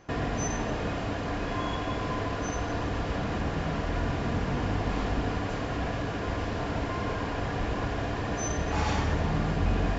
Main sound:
fan